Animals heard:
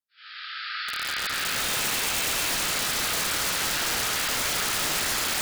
Common Yellowthroat, Ovenbird, Wood Thrush